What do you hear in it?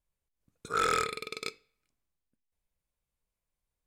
Sound of burp. Sound recorded with a ZOOM H4N Pro. Sound recorded with a ZOOM H4N Pro and a Rycote Mini Wind Screen.
Son d'un rot. Son enregistré avec un ZOOM H4N Pro et une bonnette Rycote Mini Wind Screen.
blurp, stomach, hungry, burping, bubbles, human, funny, disgusting, burp